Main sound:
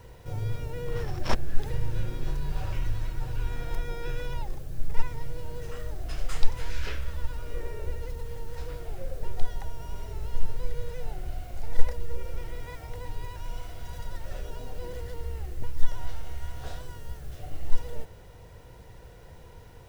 mosquito